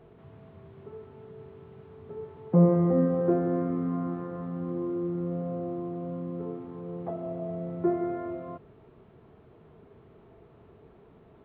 lonely-dance-riff4
lonely, complaining, film, dance